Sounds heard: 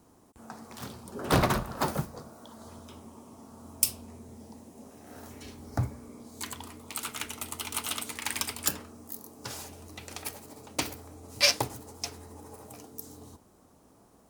door open close, keyboard typing